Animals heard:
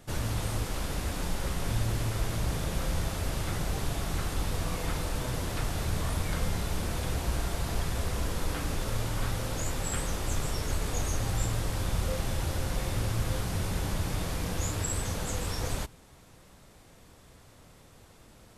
Chestnut-capped Brushfinch